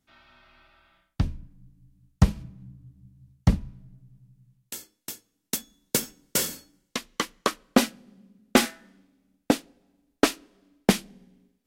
acoustic drumkit single hits